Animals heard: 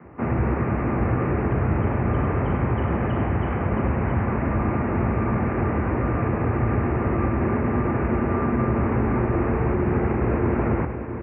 Black-throated Blue Warbler, Brown Creeper, Ovenbird